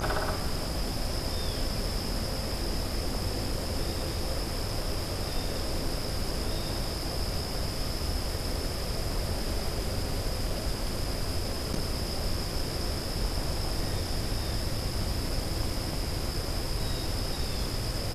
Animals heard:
unidentified bird